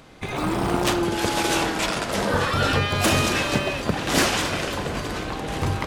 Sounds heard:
bell, livestock and farm animals and working animals, animal